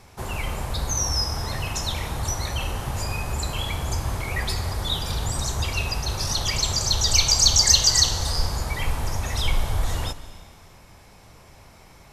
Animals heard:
Gray Catbird, Ovenbird